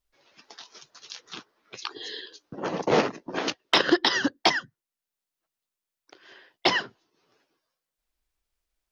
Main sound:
cough